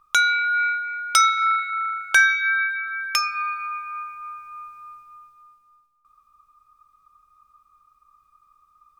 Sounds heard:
alarm